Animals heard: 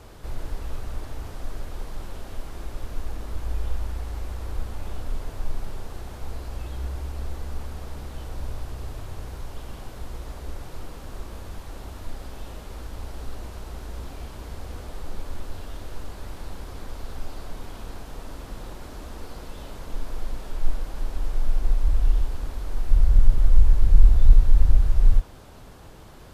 Red-eyed Vireo